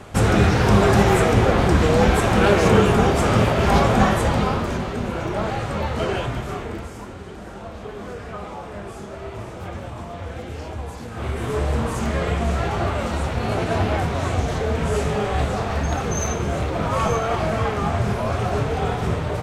I have recorded this file on a fridaynight on leidseplein square in Amsterdam, Holland.
crowd, exterior, field-recording, music, night, talking